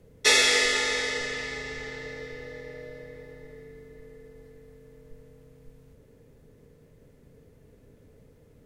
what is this
Individual percussive hits recorded live from my Tama Drum Kit